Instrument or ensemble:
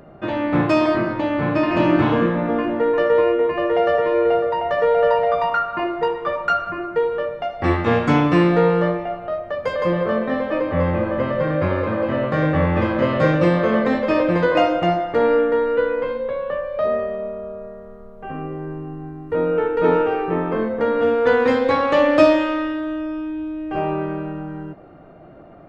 solo piano